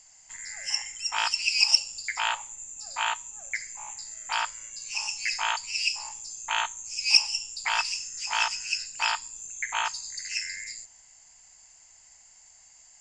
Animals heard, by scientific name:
Dendropsophus minutus, Dendropsophus nanus, Pithecopus azureus, Scinax fuscovarius